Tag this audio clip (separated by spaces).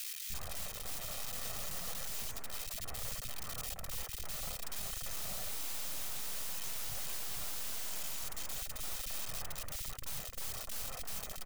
sfx field-recording